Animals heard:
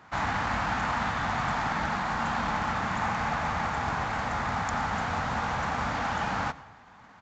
Northern Cardinal